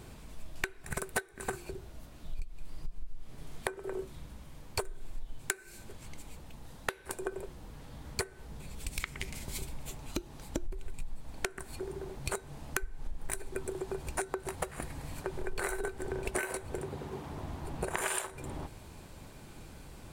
Tin Can playing
Tin Can: playing with tin-can, tin-can rolling, tin-can fall,
metal, can, tin, bin